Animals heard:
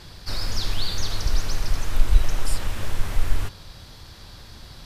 Louisiana Waterthrush